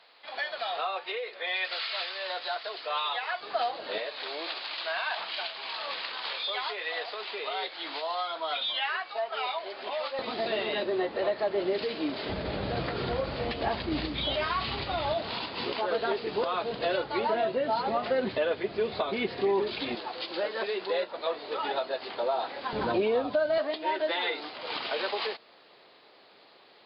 CRATO FEIRA
People buying spices on a quiet day at the streetmarket in Crato, Ceara Brazil-northeast
brazil, field-recording, market, portuguese, streetsellers, talking